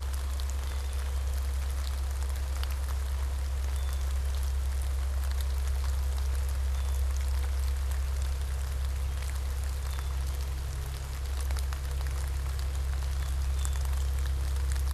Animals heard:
Black-capped Chickadee